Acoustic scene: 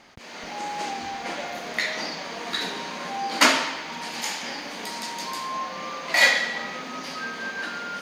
cafe